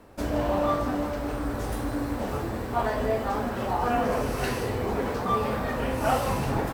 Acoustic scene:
cafe